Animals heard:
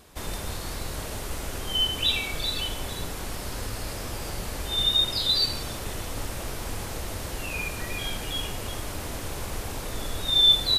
Hermit Thrush